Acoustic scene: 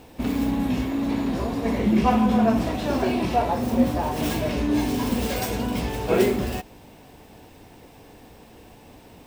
restaurant